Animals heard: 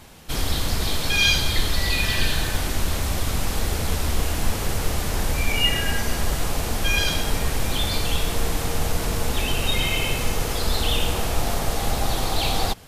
Blue Jay, Ovenbird, Red-eyed Vireo, Wood Thrush